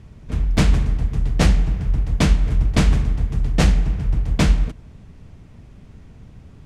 CINEMATIC PERCUSSION.
Epic hybrid drums, Tools: Damage, Akai MPC4000
trailer, soundtrack